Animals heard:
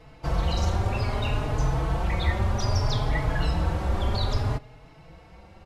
Gray Catbird